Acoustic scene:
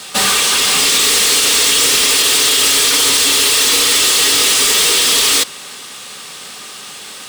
restroom